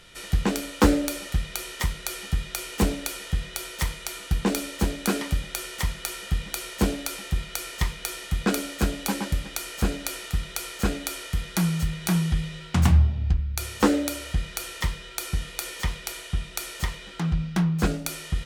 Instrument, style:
drum kit, dance